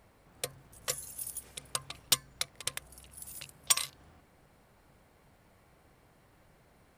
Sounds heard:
keys jangling, domestic sounds and home sounds